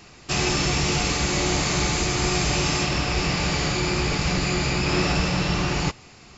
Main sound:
fan